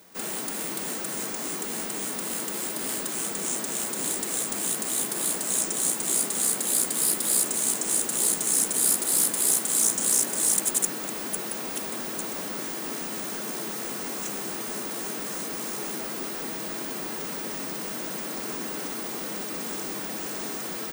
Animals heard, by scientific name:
Chorthippus mollis